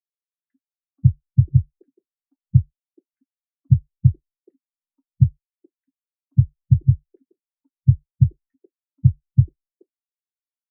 Hip hop drum loop made using Reaper DAW and Cerebrum Vsti.